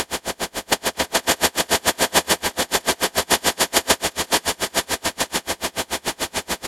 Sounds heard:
cutlery dishes, wardrobe drawer open close